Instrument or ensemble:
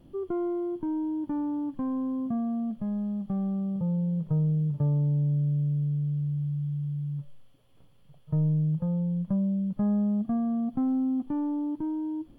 electric guitar